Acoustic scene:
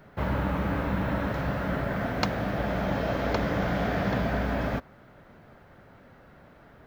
residential area